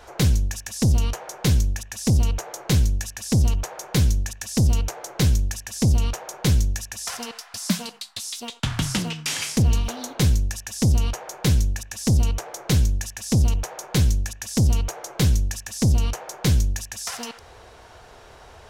Spiryt Beat Loop No.2 96bpm
Electronic beats made from an original sample pack designed using the drum synth on NI Maschine. Processed with high-quality analogue emulation plugins and effects to give it extra punch and character. Enjoy!
Tempo 96 bpm. Beat 2 of 4.
All individual samples can be found in the Spiryt Beats Kit pack.